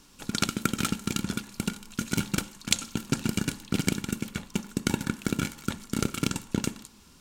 popcorn popping on a gas stove